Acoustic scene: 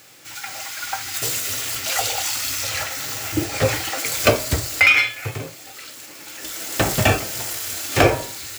kitchen